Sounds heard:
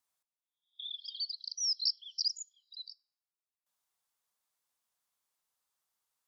bird, wild animals, animal